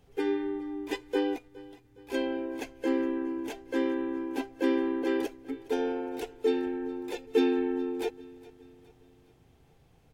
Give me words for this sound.
Strumming some chords (C F & G) on my Ukulele
chords, strum, ukulele, stereo, uke, strumming